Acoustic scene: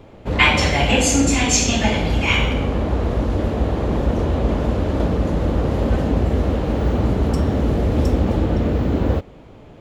subway station